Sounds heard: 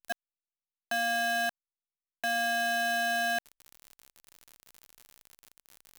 telephone, alarm